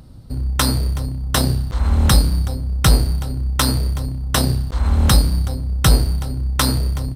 Percussive Pulse 001 Key: Cm - BPM: 80